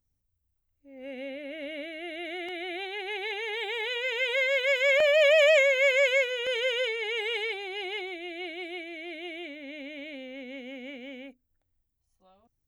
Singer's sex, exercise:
female, scales